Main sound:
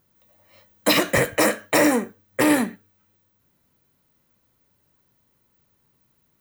throat clearing